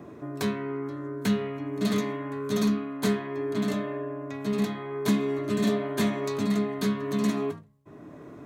Strum Thump 2
Some parts left over from a Flamenco recording session.